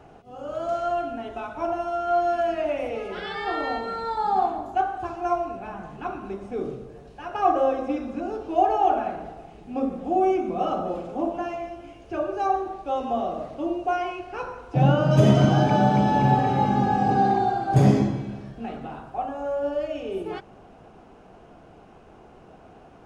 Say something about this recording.
BR 046-1 VN HanoiTheater
Traditional Vietnamese theatre and music, recorded near Hoan Kiem Lake, in Hanoi.
Recorded in October 2008, with a Boss Micro BR.